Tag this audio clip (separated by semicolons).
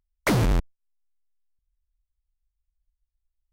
compressors; Kick; sample; distortion